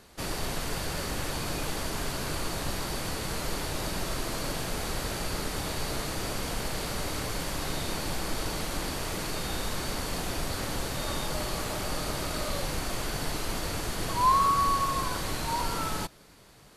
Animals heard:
Common Potoo